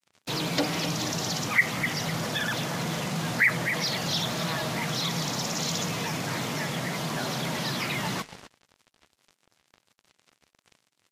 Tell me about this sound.
20060425.dehesa.ambiance
ambiance in an open, savannah-like oak woodland (Spanish Dehesa) during spring. Lots of insects and birds (stork, kite, beeaters, etc), and of course an airplane. Recorded near Dehesa de Abajo, Puebla del Río, Sevilla. Sennheiser ME62 > iRiver H120 / ambiente de una dehesa en primavera.